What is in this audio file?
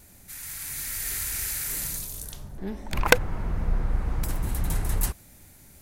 Sonic Postcard AMSP Felipe Ashley
AusiasMarch, Barcelona, CityRings